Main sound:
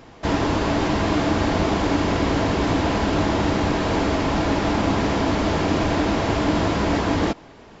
fan